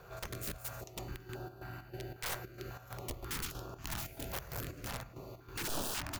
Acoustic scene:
kitchen